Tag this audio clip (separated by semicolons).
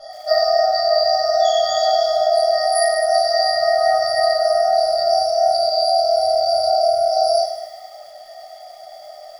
creepy; scary; nightmare; horror; music; haunted; background; ghost; spooky; suspenseful; suspense